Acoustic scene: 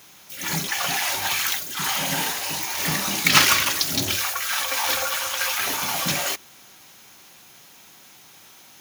kitchen